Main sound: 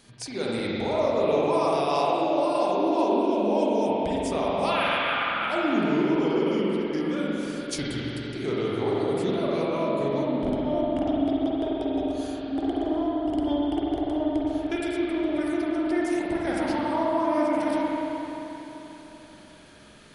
laughter